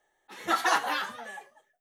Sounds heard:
laughter, human voice